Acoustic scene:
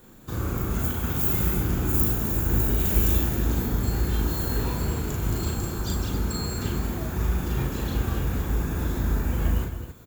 residential area